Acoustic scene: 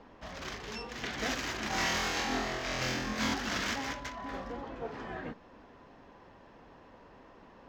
crowded indoor